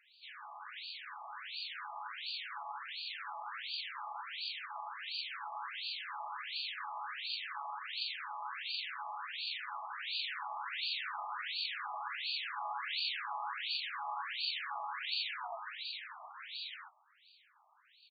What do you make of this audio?
Train leaving station
Recorded on Marantz PMD661 with Rode NTG-2.
Platform recording of a train pulling out of an open-air station.
ambience, depart, departing, departure, field-recording, people, platform, rail, railway, railway-station, station, train, train-station